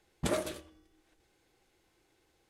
Moving metal objects
chaotic, clatter, crash, objects